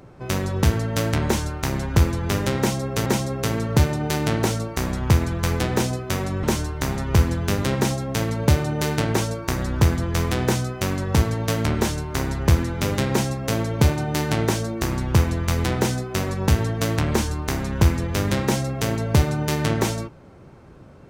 I made this simple loop. For me it's sounds like some game soundtrack.
heroes, Background, brave, soundtrack, minimal, videogame, Game, Loop